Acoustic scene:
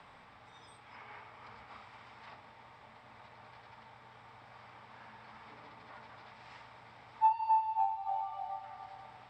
elevator